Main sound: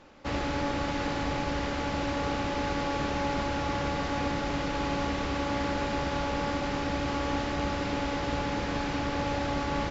fan